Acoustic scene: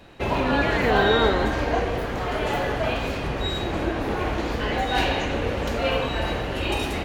subway station